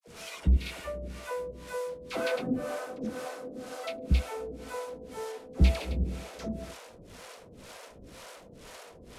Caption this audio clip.
A sinister drill loop, heavy on reverb, in C# minor, featuring drums, stretched 808s and piano. I'd love to hear someone rap over this - if you use it in your own music, please leave a link in these comments.
beat, drill, loop, piano, ukdrill